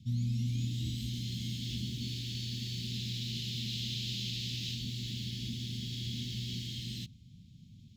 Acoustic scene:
restroom